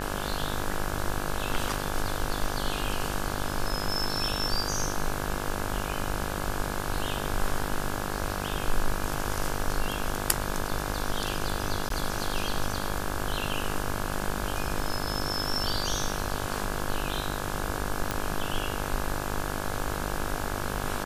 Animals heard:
Black-throated Green Warbler, Ovenbird, Red-eyed Vireo